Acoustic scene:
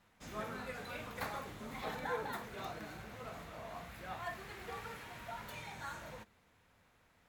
crowded indoor